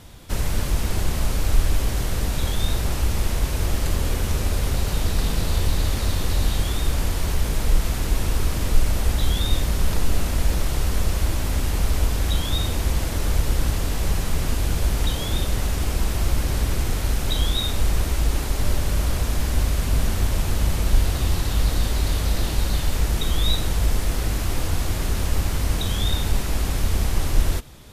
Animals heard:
Ovenbird, Yellow-bellied Flycatcher